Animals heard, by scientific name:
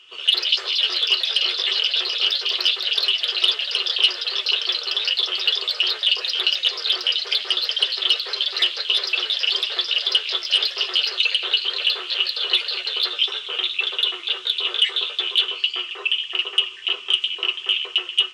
Boana faber, Dendropsophus minutus, Sphaenorhynchus surdus